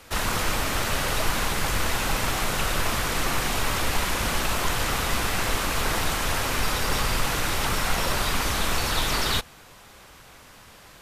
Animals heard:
Black-throated Green Warbler, Ovenbird